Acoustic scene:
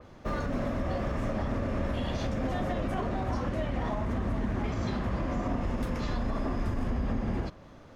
subway